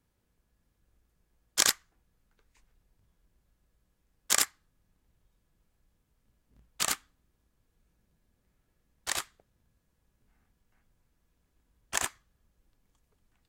Camera Shutters 1/25th sec (Medium)
The sound of my Nikon D7100's shutter with 70-300mm lens attached. Recorded with the Blue Yeti Pro with the camera various distances from the mic.